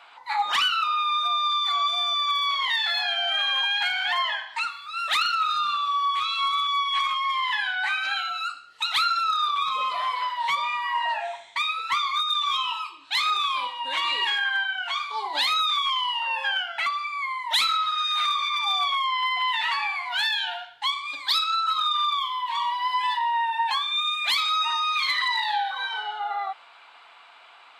Two small but loud dogs tuning in to the ancient call of the wild from primordial doglore recorded with DS-40.
song, canine, howl, inside, singing, dog